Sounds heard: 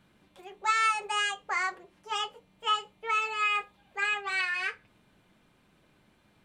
speech, human voice